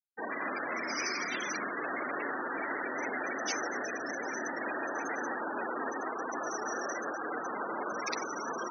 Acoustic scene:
street